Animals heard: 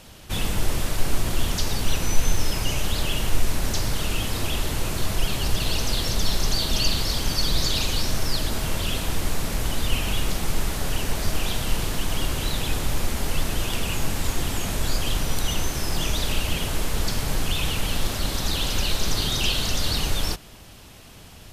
Black-and-white Warbler, Black-throated Green Warbler, Chestnut-sided Warbler, Eastern Chipmunk, Indigo Bunting, Ovenbird, Red-eyed Vireo